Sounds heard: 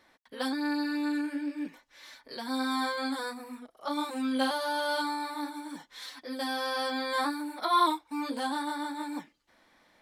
female singing, singing, human voice